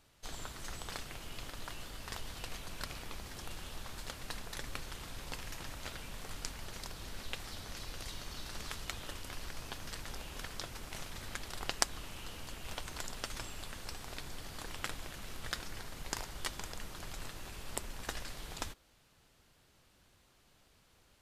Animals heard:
Blackburnian Warbler, Ovenbird